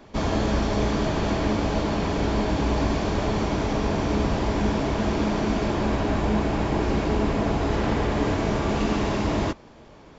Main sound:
fan